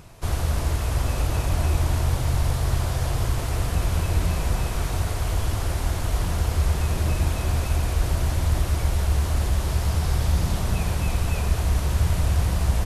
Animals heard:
Tufted Titmouse